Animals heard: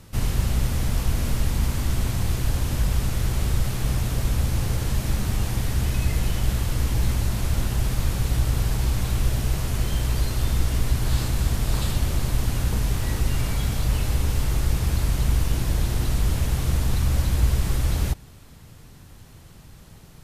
Hermit Thrush